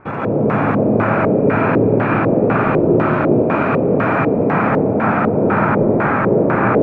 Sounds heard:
traffic noise and roadway noise, motor vehicle (road), vehicle